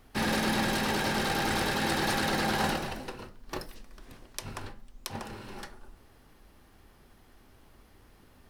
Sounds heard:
engine, mechanisms